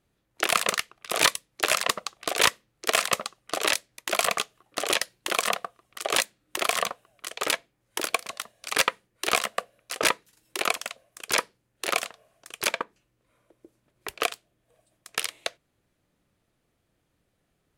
Mysound-IDES-FR-plastic bottle1
Deep breathing in and out
plastic, IDES, school, paris